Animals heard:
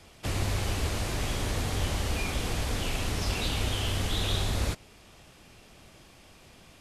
Red-eyed Vireo, Scarlet Tanager